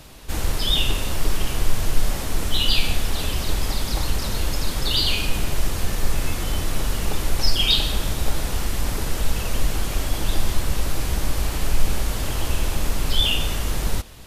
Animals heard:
Ovenbird, Red-eyed Vireo